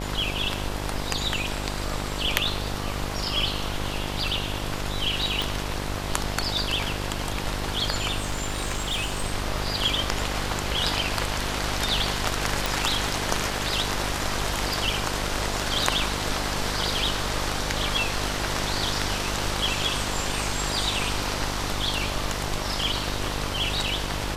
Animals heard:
Black-and-white Warbler, Blackburnian Warbler, Red-eyed Vireo